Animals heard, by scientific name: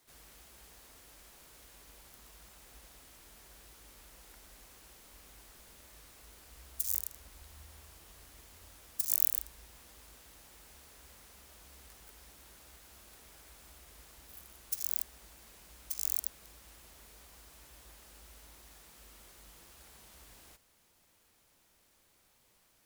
Omocestus petraeus